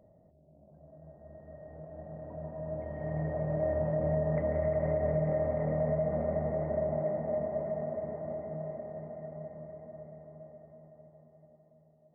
Sci Fi Intro Reveal
THE DARK FUTURE
Dark Suspenseful Sci-Fi Sounds
Just send me a link of your work :)
abstract, effect, Fi, fx, haunt, Intro, Reveal, Sci, sound, Space, Text